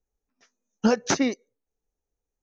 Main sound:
sneeze